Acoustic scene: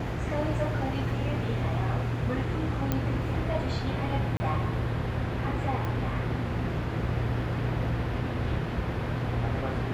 subway